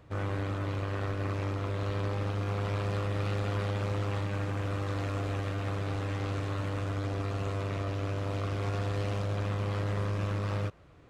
Prop Plane
Single Propeller aircraft flying in the sky. Loops just fine.